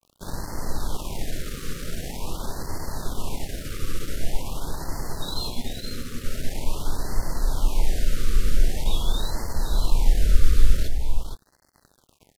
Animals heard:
Eastern Wood pewee, Ovenbird